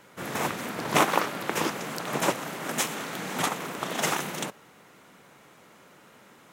20070820.fjord.beach.footsteps
footsteps on damp gravel at a fjord beach in Greenland. Stream and rainfall in background. Recorded with a pair of Soundman OKM mics plugged into a Fel BMA1 preamp. Recorder was an iRiver H320.
environmental-sounds-research, field-recording, footsteps, gravel